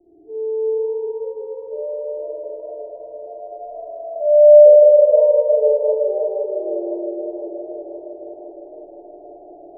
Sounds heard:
wind instrument and woodwind instrument, musical instrument, music